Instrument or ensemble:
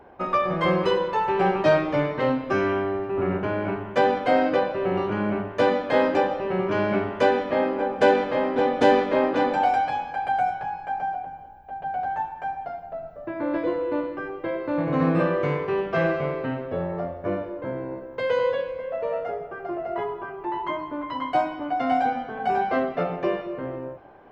solo piano